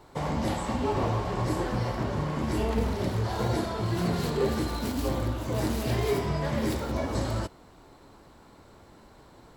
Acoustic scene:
cafe